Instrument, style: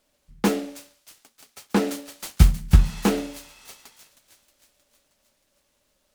drum kit, hiphop